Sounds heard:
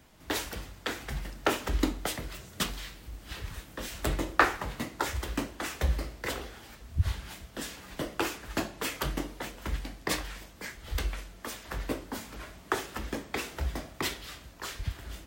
footsteps